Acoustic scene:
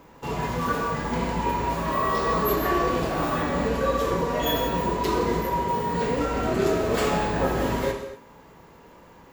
cafe